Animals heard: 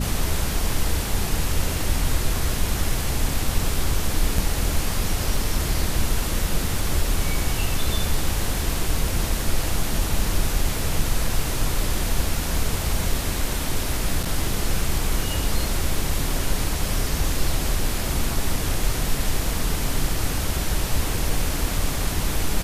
Hermit Thrush, Magnolia Warbler